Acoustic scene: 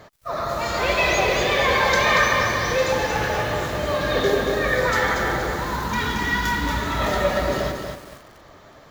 park